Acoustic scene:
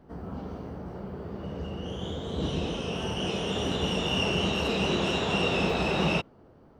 subway station